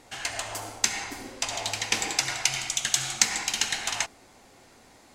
Drum Test-01
Just me noodling on the drumset in my studio. The only effects applied were a touch of buss compression and some eq.